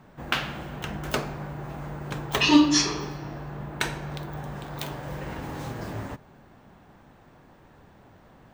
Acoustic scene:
elevator